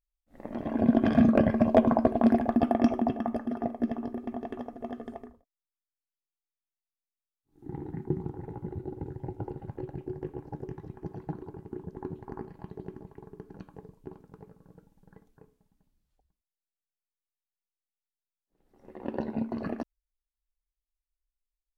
17 - Tap, guggle
The wash basin is bubbling. (more versions)
faucet, drain, tap, cz, bathroom, sink, water, bath